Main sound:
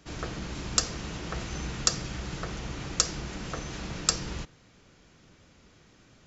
valve